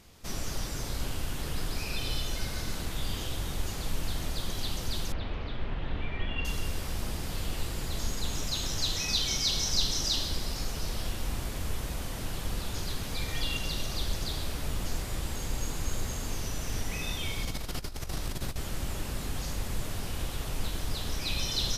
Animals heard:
Black-and-white Warbler, Chestnut-sided Warbler, Ovenbird, Red-eyed Vireo, Wood Thrush